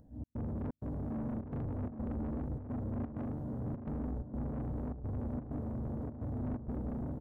pad gas05
guess what? gas fashioned pad nr.05...